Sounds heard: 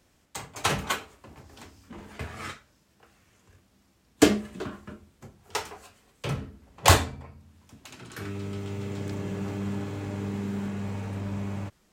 microwave